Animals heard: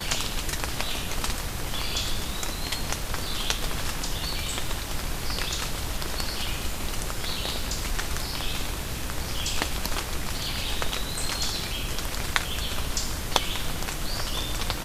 Eastern Wood pewee, Red-eyed Vireo